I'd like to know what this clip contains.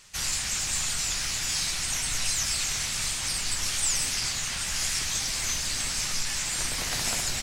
Birds nests in a french town, (Joué-lès-Tours)
recorded with zoom H4n at night, in november 2015.
birds, nest, squawking